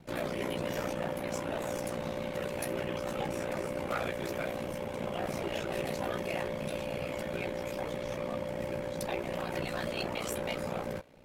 Inside the Madrid subway (Metro).
Very crowded, a couple of stations travelled.
You can hear the recorded announcement over the PA naming the Stations.
Next Stop: Mar De Cristal. Next Stop: Campo De Las Naciones.
(Próxima estación...)
announcement, crowded, madrid, people, spanish, subway, transportation